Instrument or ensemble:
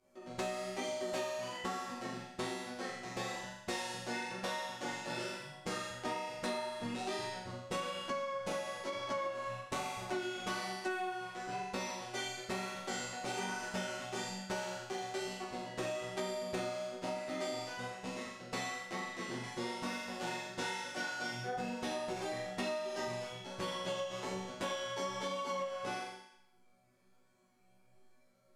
acoustic guitar